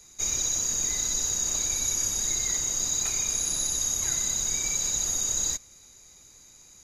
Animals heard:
Barred Forest-Falcon, Hauxwell's Thrush